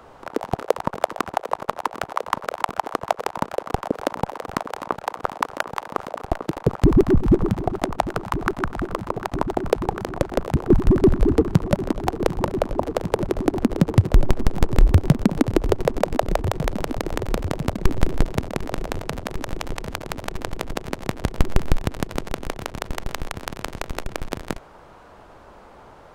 synthetic, cricket-like sounds/atmo made with my reaktor-ensemble "RmCricket"
noise, cricket, atmosphere, synthetic, clicks, glitch